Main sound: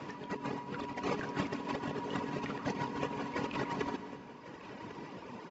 pump